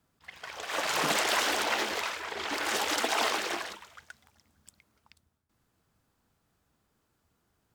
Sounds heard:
water, splash and splatter, liquid